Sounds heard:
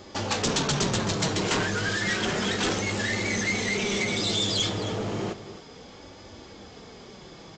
squeak